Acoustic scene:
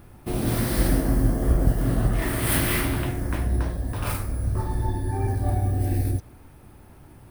elevator